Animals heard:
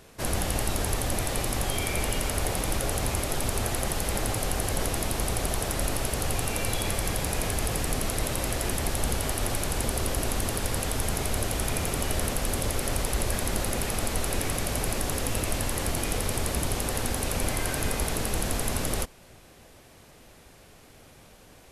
Wood Thrush